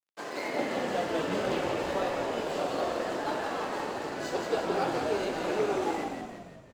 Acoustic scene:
restaurant